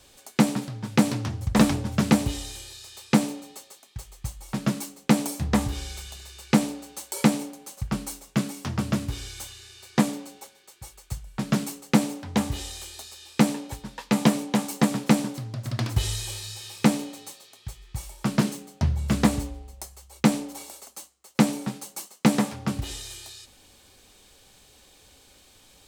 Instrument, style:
drum kit, rock